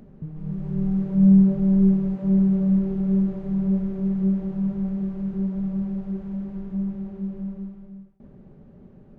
SteamPipe 5 SteamPad G#2
This sample is part of the "SteamPipe Multisample 5 SteamPad" sample
pack. It is a multisample to import into your favourite samples. A
beautiful ambient pad sound, suitable for ambient music. In the sample
pack there are 16 samples evenly spread across 5 octaves (C1 till C6).
The note in the sample name (C, E or G#) does indicate the pitch of the
sound. The sound was created with the SteamPipe V3 ensemble from the
user library of Reaktor. After that normalising and fades were applied within Cubase SX & Wavelab.
reaktor, pad, multisample, ambient